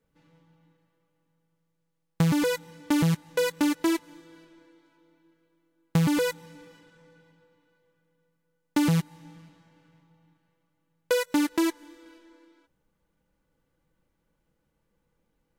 Arp variaton menu
3 variation of this sound, cutoff: 100%, 50%, 0%.
Please, do not forget to indicate me. It's can be HELPFUL for me. Enjoy :)